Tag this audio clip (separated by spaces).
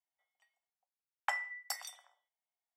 breaking dropping falling floor glass glasses ortf xy